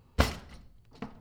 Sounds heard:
cutlery and silverware, drawer open or close, domestic sounds and home sounds